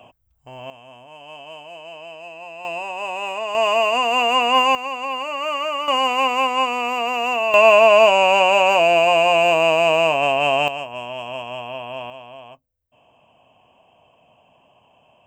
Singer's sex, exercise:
male, scales